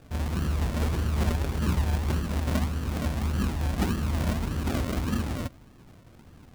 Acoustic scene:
subway